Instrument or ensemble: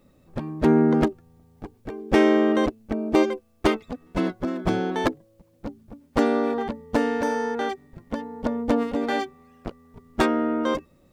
acoustic guitar